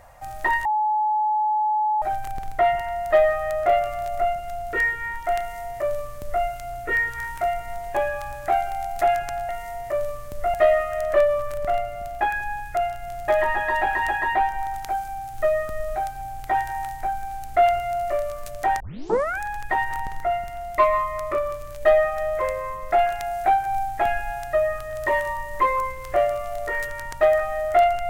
Linverno LP
Vivaldi's LInverno Largo Arranged to resemble LP sound.
analog, classic, classical, dark, dramatic, gloomy, Inverno, LP, midi, piano, vinyl, Vivaldi